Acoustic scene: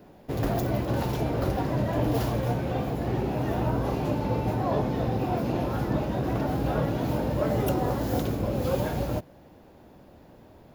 crowded indoor